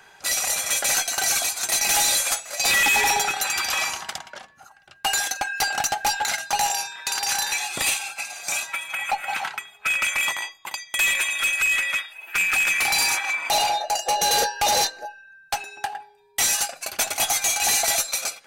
I'm shaking kitchen utilery, metal stuff. Recorded with Edirol R-1 & Sennheiser ME66.